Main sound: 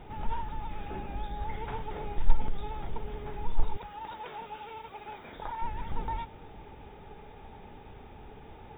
mosquito